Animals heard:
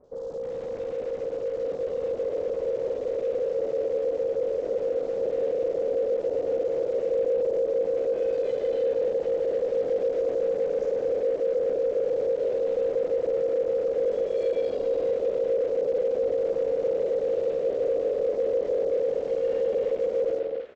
Hermit Thrush, Northern Parula, Red-winged Blackbird